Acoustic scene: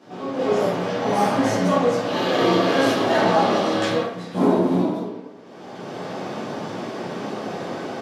cafe